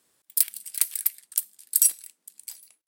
Keys Jingling 2 1
Design, Door, Foley, Jingle, Jingling, Key, Keys, Lock, Rattle, Real, Recording, Sound